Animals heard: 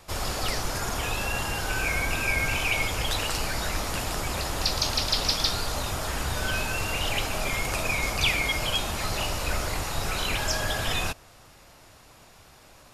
Variable Sunbird